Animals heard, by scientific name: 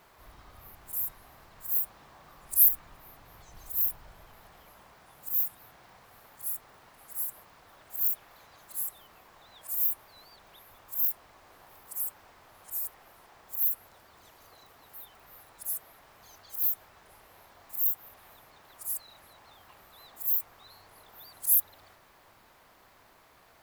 Eupholidoptera latens